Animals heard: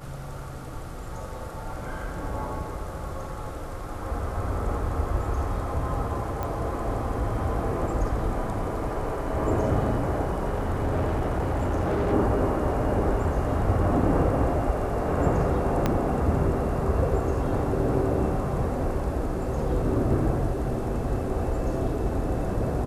Red-bellied Woodpecker, unidentified bird